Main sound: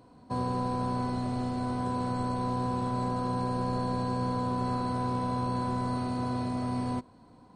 vacuum cleaner